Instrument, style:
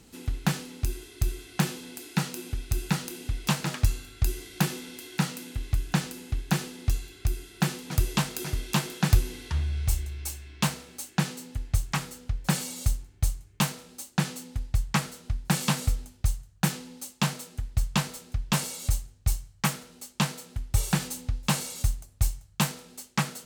drum kit, funk